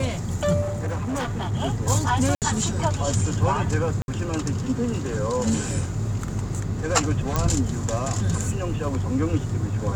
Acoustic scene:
car